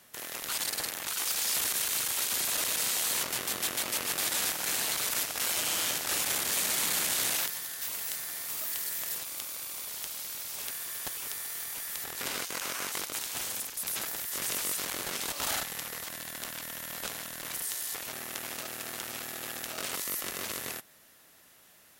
Might have to flick through to find some interesting bits. Can't remember what happened at 2:40 mins but it gives a weird sound so I left it. Recorded with a telephone pickup coil to get that electromagnetic sound.